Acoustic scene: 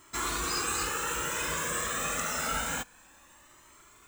park